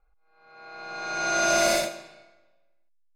Horror Sliding Transition
Recorded with a Zoom H2.
trailer, climax, build-up, climactic, cinematic, transition, tension, fright, glissando, surprise, bang, reveal, end